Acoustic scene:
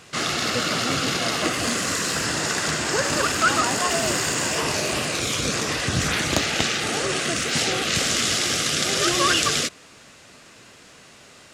park